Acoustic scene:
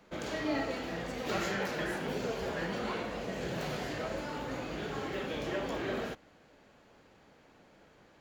crowded indoor